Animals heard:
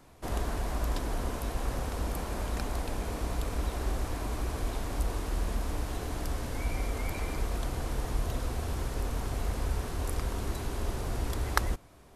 Tufted Titmouse, White-breasted Nuthatch